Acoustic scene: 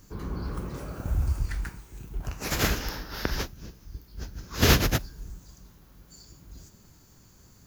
park